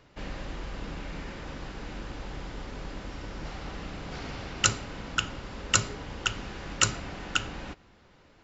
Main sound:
valve